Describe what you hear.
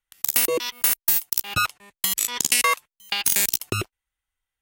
BuzzBleeps 125bpm04 LoopCache AbstractPercussion
Abstract Percussion Loop made from field recorded found sounds